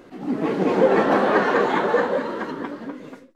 More Amusing
A stereo recording of audience laughter during a performance at a small venue. Zoom H2 front on-board mics.